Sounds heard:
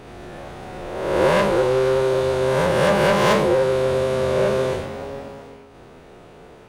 race car and auto racing, accelerating and revving and vroom, car, motor vehicle (road), vehicle, engine